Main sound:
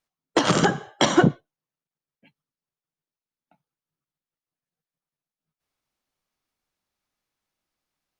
cough